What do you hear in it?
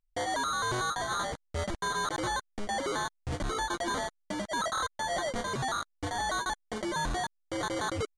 Bending Voice
Made with dblue Glitch VST and some other
voice, glitch, alien, bending